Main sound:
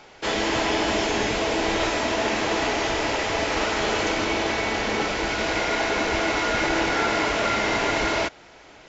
fan